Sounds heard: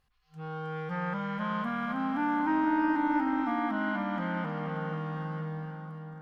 wind instrument and woodwind instrument, musical instrument, music